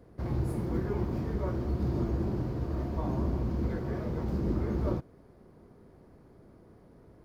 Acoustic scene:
subway